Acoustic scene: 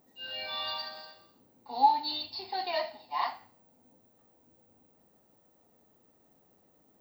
kitchen